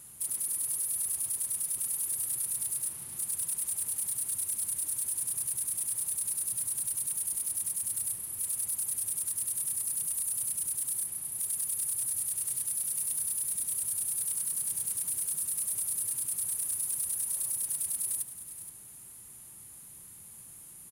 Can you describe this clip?
midnight grasshopper
A foreground grasshopper around midnight. Other grasshopper further.
Some light wind makes high dry gasses wrinkling. A faraway dog
Nivillac, France, jully 2022
Recorded with a pair of Clippy EM 172 in an AB setup
recorded on Sounddevixe mixpre6
nature, Britany, France, night, insects, crickets, ambiance, grasshopper, summer, field-recording, hot